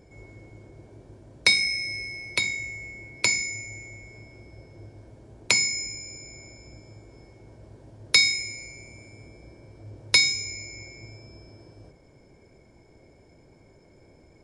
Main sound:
hammer